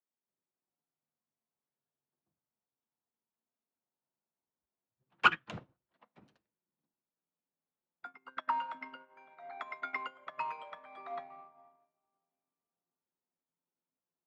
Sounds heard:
phone ringing, window open close